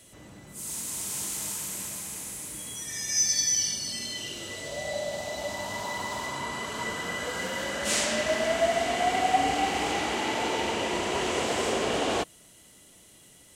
Tehran Metro 2017-01-18
Begins from inside the train wagon, then I get off the train.
Recording date and time: 2017-01-18 22:20 IRST
Recording Device: Stereo microphones on Blackberry DTEK-50 Smartphone
Binaural, City, Field-recording, Iran, Metro, Ride, station, Stereo, Subway, Tehran, Trains, Transport, Urban